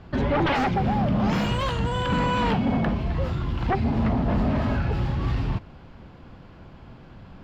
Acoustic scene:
restaurant